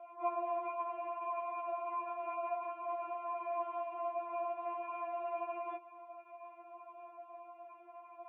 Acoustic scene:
street